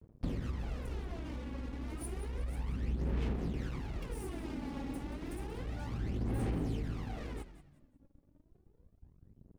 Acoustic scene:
subway